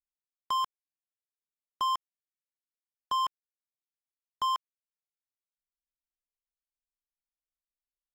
heart rate monitors
A resting heart rate monitor. (Musical Note: C)
rate, heart, monitor